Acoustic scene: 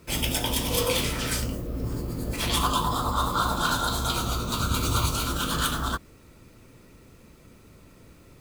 restroom